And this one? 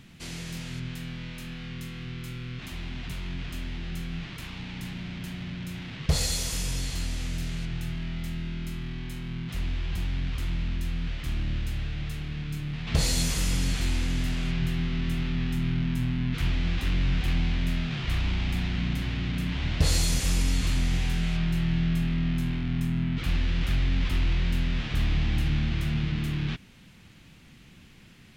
a short crapy death metal track i recorded in drop A tuning.
Have fun
groove, metal, vocals